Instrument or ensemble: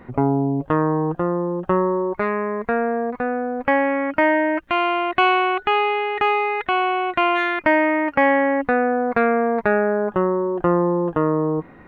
electric guitar